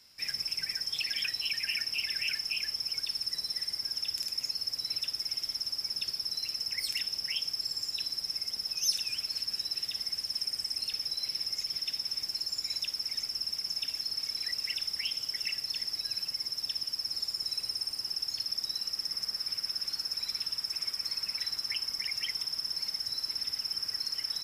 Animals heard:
Common Bulbul, White Helmetshrike